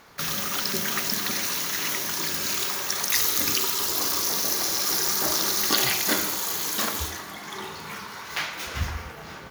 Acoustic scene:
restroom